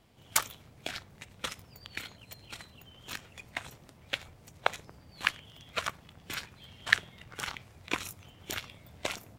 Walking on a dusty road in San Jose Ca.
gamesound, cartoony, effects, walking, foley